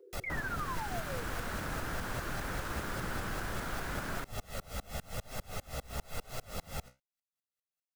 Retro, Drop 02
Retro, supply drop and/or bomb drop! (An object falling in general!).
This sound can for example be used in games - you name it!
If you enjoyed the sound, please STAR, COMMENT, SPREAD THE WORD!🗣 It really helps!
/MATRIXXX
ammo, attack, bomb, box, cartoon, classic, crate, drop, fall, falling, game, retro, supply